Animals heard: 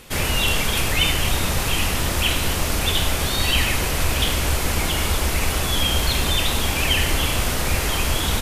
American Robin, Hermit Thrush